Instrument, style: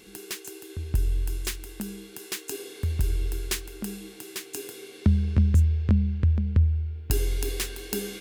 drum kit, latin